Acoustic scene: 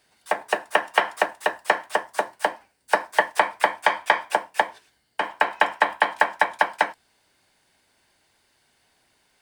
kitchen